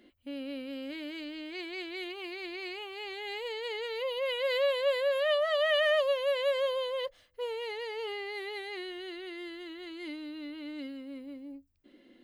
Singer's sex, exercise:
female, scales